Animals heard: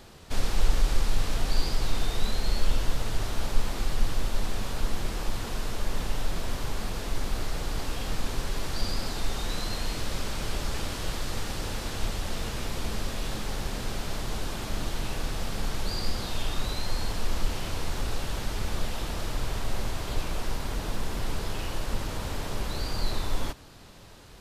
Eastern Wood pewee, Red-eyed Vireo